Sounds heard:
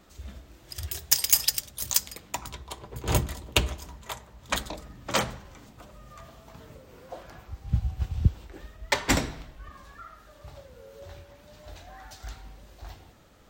door open close, footsteps, keychain